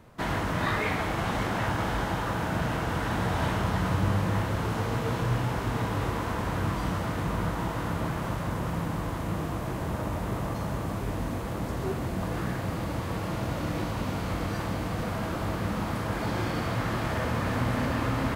Atmo - Suburbia #18 (overdone)
This one is overdone by experimenting with too many VST Filters... ^-(
..urban ambience with local residents talking, some moderate, yet constant traffic, a plane at the end and featuring the sound of love.
Includes people talking in the background, some distant cars, a church bell, one or two planes about to land, people opening and closing the back door. As special appearance, there is someone having a joyful time (or -less probable- screaming of pain repeatedly) throughout the whole lenght of the recording.
Recorded in stereo on March, 11th 2018 at 09:00 PM.
moderate, evening, backyard, ambience, background, court, field-recording, urban, voices, city, traffic, ambiance, suburbian, distant, atmosphere, neighbourhood, soundscape